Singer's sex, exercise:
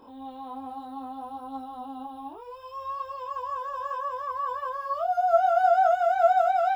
female, long tones